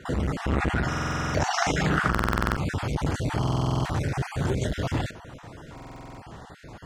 Registro de paisaje sonoro para el proyecto SIAS UAN en la ciudad de Palmira.
registro realizado como Toma No 07-ambiente 3 parque de los bomberos.
Registro realizado por Juan Carlos Floyd Llanos con un Iphone 6 entre las 11:30 am y 12:00m el dia 21 de noviembre de 2.019
Of, Toma, Sonoro, Proyect, SIAS